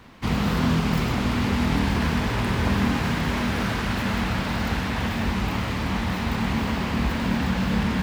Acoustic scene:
street